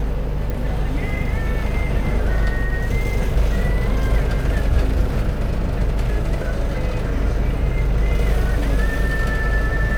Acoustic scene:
bus